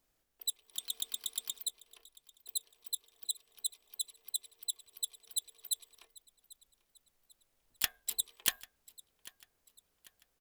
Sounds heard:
mechanisms